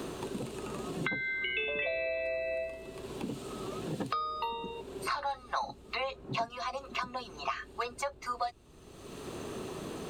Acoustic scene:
car